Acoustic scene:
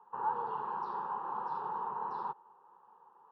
residential area